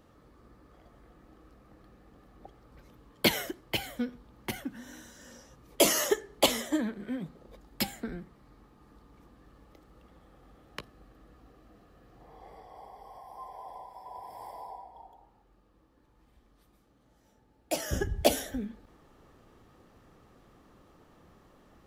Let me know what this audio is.
I exhaled into coffee cup while feeling very spooky